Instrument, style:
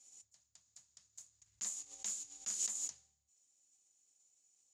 drum kit, rock